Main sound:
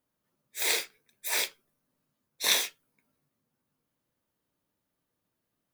sniff